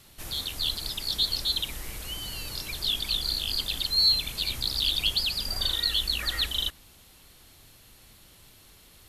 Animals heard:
Erckel's Francolin, Eurasian Skylark, Hawaiian Hawk